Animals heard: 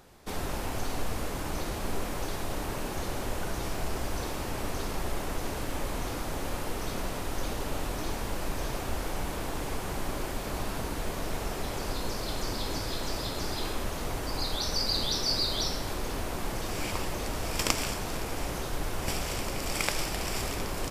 Common Yellowthroat, Least Flycatcher, Ovenbird